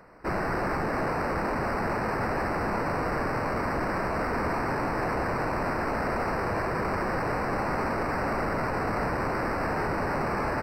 15 LFNoise1 3200Hz
This kind of noise generates linearly interpolated random values at a certain frequency. In this example the frequency is 3200Hz.The algorithm for this noise was created two years ago by myself in C++, as an imitation of noise generators in SuperCollider 2.
frequency, interpolation, linear, low, noise, ramp